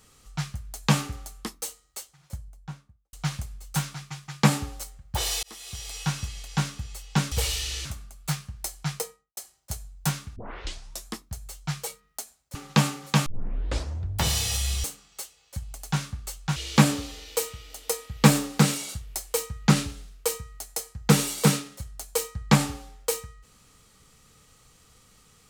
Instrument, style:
drum kit, neworleans